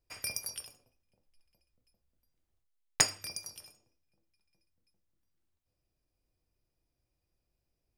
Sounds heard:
shatter, glass